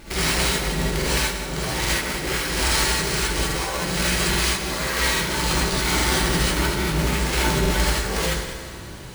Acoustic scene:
kitchen